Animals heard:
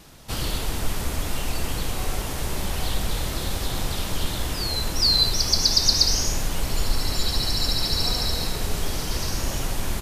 Black-throated Blue Warbler, Blackburnian Warbler, Ovenbird, Pine Warbler, Red-eyed Vireo